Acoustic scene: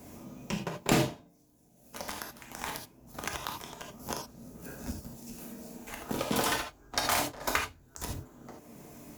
kitchen